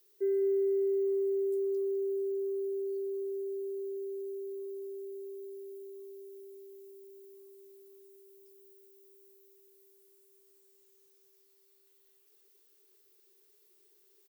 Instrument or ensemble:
vibraphone